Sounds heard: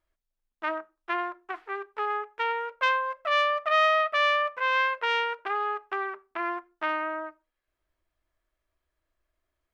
trumpet, brass instrument, musical instrument, music